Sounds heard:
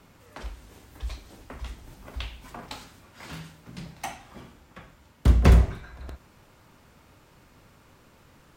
door open close, footsteps, light switch